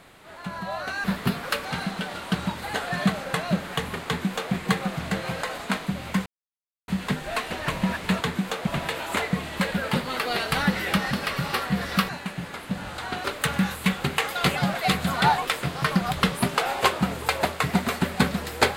Samba on the beach
A group of three or four young people on the beach of Itaparica, Bahia, Brazil, trying to get some money from the tourists by drumming and singing a type of samba from Bahia, so-called samba duro. Binaural OKM, Sony Datrecorder.
beach, brazil, drums, field-recording, people, seaside